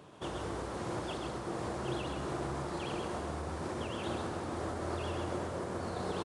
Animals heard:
Red-eyed Vireo